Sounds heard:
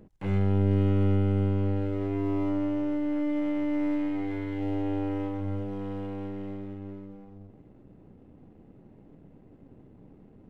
bowed string instrument, musical instrument, music